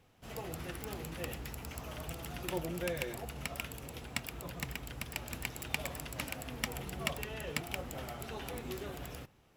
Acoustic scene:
crowded indoor